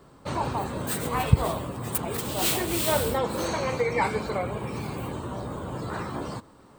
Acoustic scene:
park